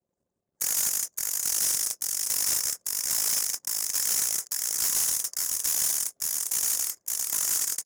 Sound of mechanic rattle